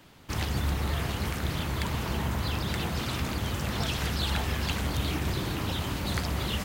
20180221 engine.along.marsh
Roaring vehicle approaches to a pond, Greater Flamingo callings in background. Sennheiser MKH 60 + MKH 30 into Shure FP24 preamp, Tascam DR-60D MkII recorder. Decoded to mid-side stereo with free Voxengo VST plugin
engine, field-recording, machine, nature, north-by-northwest